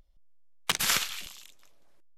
platzender Kopf
pretty clean(a little noise in the end);
exploding head with blood and some brainpieces exiting the head and hitting a wall/floor;
blood, bone, break, breaking, explode, exploding, explosion, head